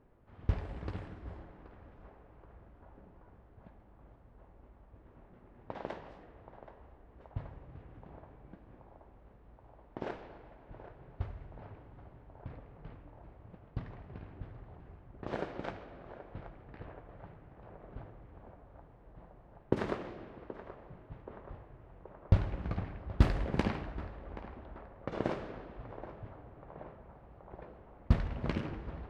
Distant fireworks outdoor in Ottawa
ZoomH1
2015
city, fireworks, distant, loud, fire, work, explosion, hit, far